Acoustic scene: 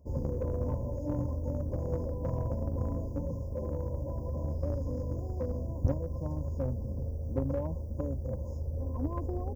car